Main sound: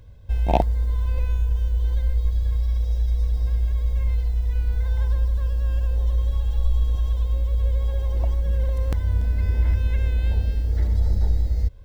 mosquito